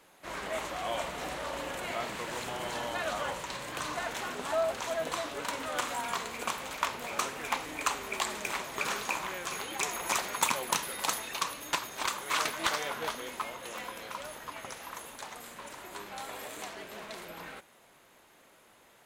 20060413.street.noise02
street ambiance, with people talking and two horse carts passing/ ambiente de calle con gente hablando y dos coches de caballos que pasan